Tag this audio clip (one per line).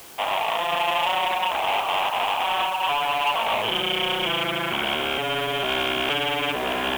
industrial
cold
effect
harsh